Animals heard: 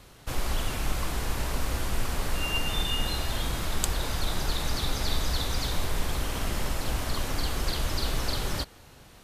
Hermit Thrush, Ovenbird